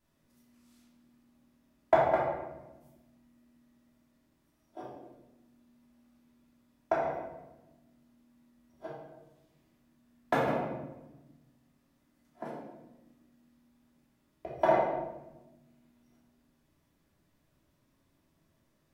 Setting a Glass down